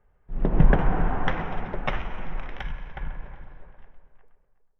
building collapse03 distant clatter
made by recording emptying a box of usb cables and various computer spares/screws onto the floor then slowing down.. added bit of reverb
rubble, building, collapse